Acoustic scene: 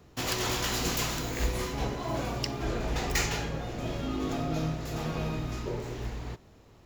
cafe